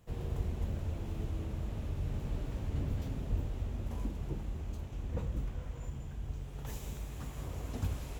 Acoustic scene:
bus